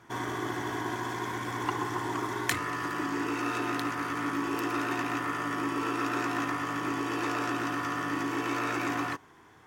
Mechanical - CanOpenerRunning
Mechanical electric can-opener running; rhythmic clicks open; metal on metal; machine whirring; start and stop. Recorded in a household kitchen.